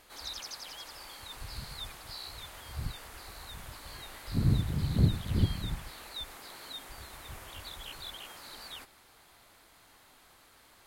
This clip was recorded on the 28.05.2006 at a field near Marbaek / Denmark,using the Soundman OKM II and a Sharp IM-DR 420 MD recorder. There is some wind disturbing the otherwise fine recording of these skylarks, a true sound of summer.
binaural, birdsong, denmark, field-recording, skylark